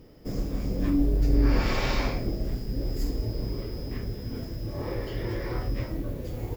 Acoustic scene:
elevator